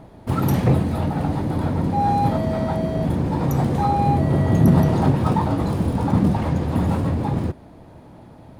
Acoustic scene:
bus